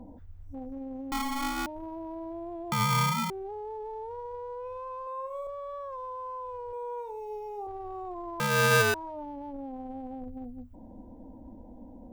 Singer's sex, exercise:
male, scales